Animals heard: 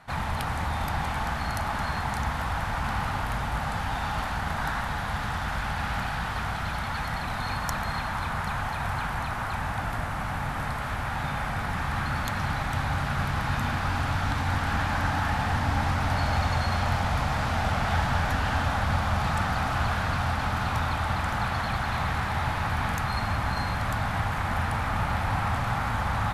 American Robin, Blue Jay, Northern Cardinal